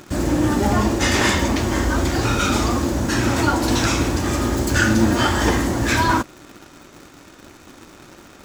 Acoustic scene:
restaurant